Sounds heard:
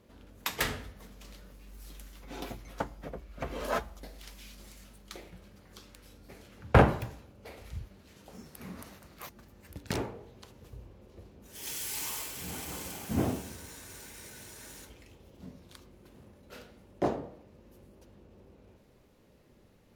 cutlery dishes, door open close, footsteps, running water, wardrobe drawer open close